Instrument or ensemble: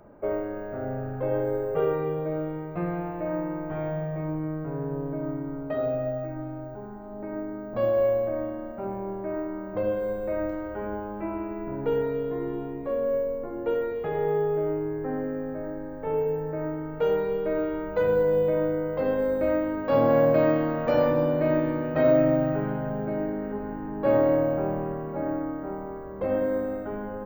solo piano